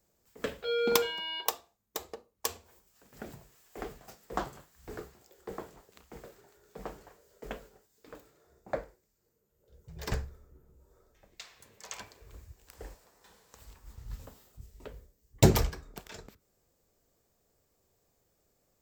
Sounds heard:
bell ringing, door open close, footsteps, light switch